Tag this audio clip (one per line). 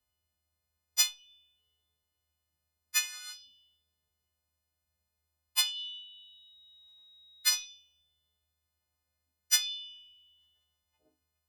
sheathing
sword
raspando
sound
unsheathing
machete
iron
metal
sliding